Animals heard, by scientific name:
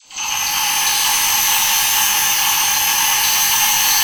Boana bischoffi, Boana faber, Dendropsophus minutus, Sphaenorhynchus surdus